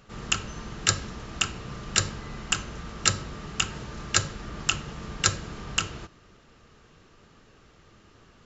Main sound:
valve